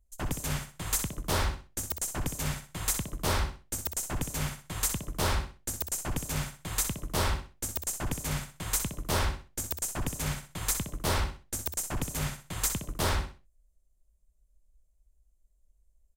make music this beats
processed beat loop